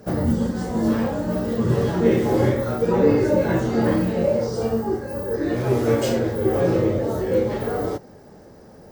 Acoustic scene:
crowded indoor